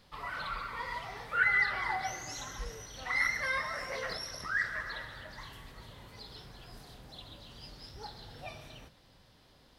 Smalltown Playground Summer Afternoon
This is the first recording I made with my Zoom H1 (probably will be making more soon). I made it from my balcony, late afternoon - there is a large playground surrounded with 4 four-storied blocks, so there's a great echo. The birds are very noisy at this time of day here and kids as well. There are also some distinct parents talking in the background. Recorded in small town in Poland.
screaming, playground